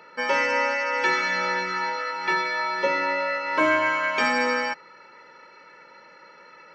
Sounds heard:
clock, mechanisms